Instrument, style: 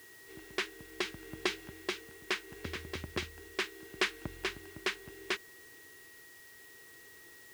drum kit, punk